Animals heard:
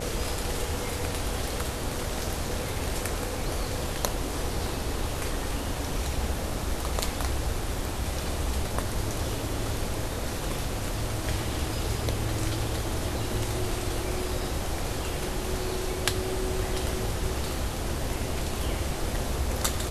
unidentified bird